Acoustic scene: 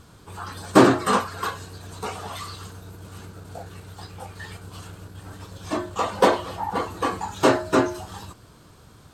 kitchen